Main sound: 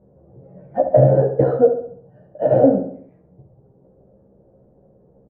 throat clearing